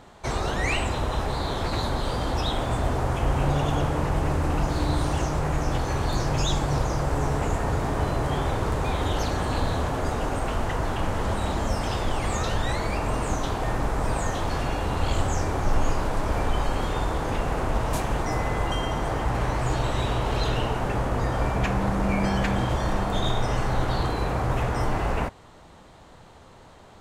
windy porch morning A
Breezy morning on my old porch. Highway noise, birds, and windchimes. Recorded with a Rode NT4 Mic into a Sound Devices Mixpre preamp into a Sony Hi-Md recorder. Transferred Digitally to Cubase For Editing.
austin, traffic, city, birds, chimes